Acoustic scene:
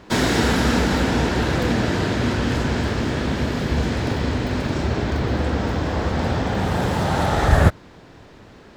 street